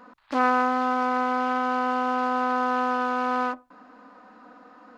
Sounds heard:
trumpet, brass instrument, musical instrument, music